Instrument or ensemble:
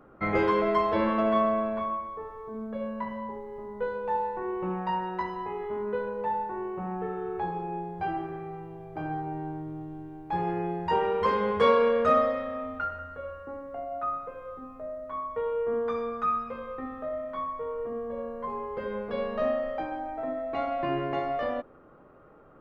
solo piano